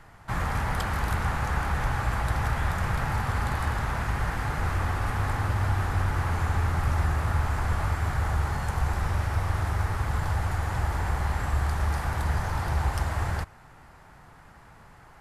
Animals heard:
unidentified bird